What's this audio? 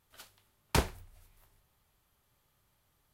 The Sound of me jumping, with a heavy thud of a landing
jumping, jump, thud